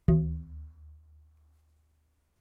Nagra ARES BB+ & 2 Schoeps CMC 5U 2011
a grand wood baton hit with hand
drumstick, harmonics, percussion, pulse, resonance, wood